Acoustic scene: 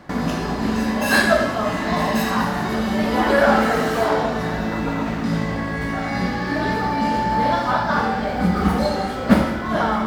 crowded indoor